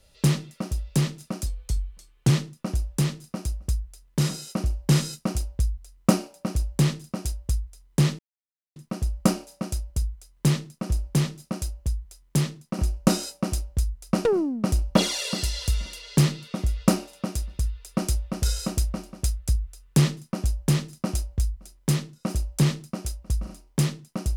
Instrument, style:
drum kit, middleeastern